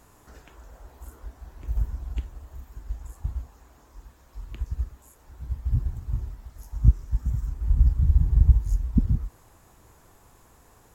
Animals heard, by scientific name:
Chorthippus brunneus